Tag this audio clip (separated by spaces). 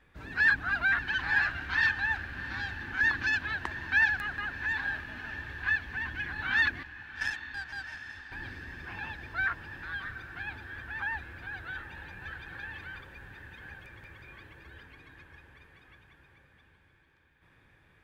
chen-caerulescens snow-geese